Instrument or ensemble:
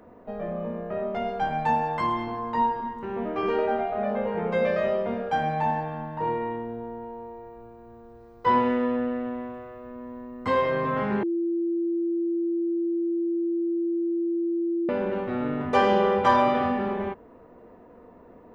solo piano